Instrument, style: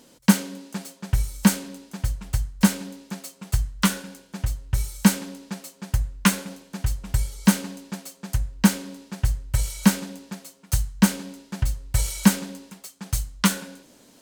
drum kit, funk